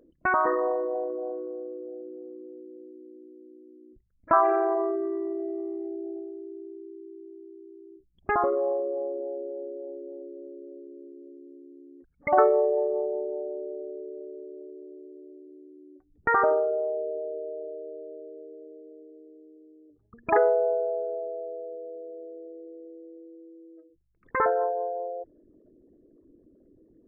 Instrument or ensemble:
electric guitar